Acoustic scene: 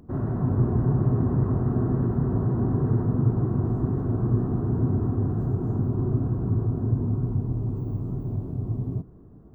car